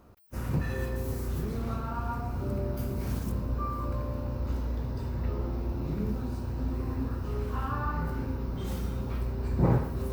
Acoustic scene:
cafe